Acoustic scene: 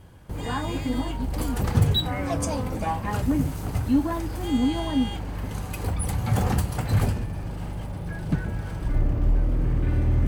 bus